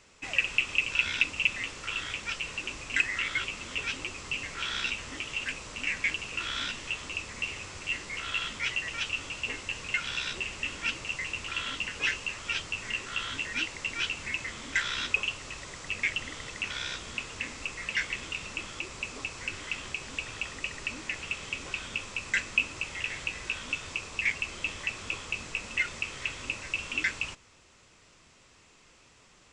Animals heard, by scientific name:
Boana bischoffi, Leptodactylus latrans, Physalaemus cuvieri, Scinax perereca, Sphaenorhynchus surdus